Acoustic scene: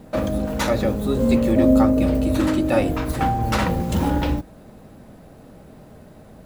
restaurant